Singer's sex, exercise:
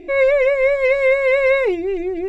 male, long tones